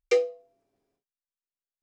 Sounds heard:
cowbell, bell